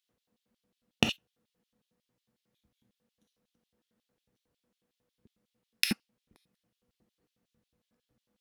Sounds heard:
tap